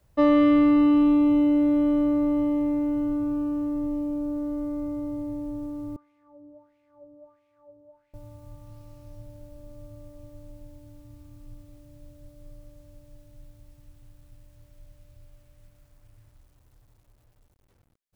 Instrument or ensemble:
grand piano